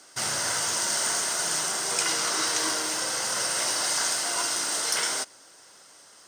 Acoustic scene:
restaurant